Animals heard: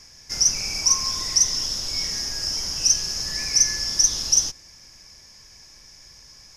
Dusky-capped Greenlet, Hauxwell's Thrush, Screaming Piha